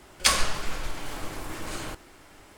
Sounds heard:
mechanisms